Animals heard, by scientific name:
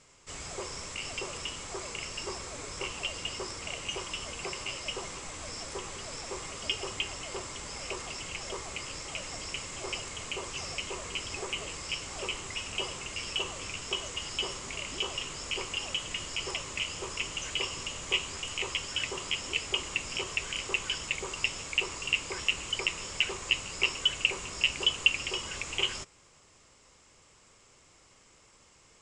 Boana prasina, Leptodactylus latrans, Physalaemus cuvieri, Sphaenorhynchus surdus